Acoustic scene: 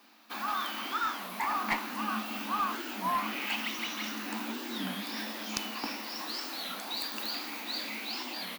park